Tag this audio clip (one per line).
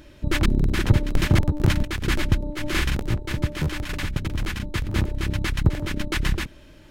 weird
noise
glitch